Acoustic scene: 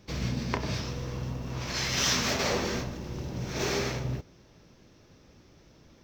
elevator